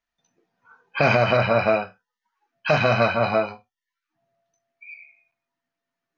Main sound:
laughter